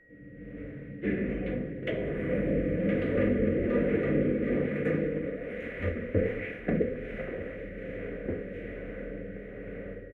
Calling elevator, doos opening, entering elevator, closing doors, elevator running.
elevator, door, lift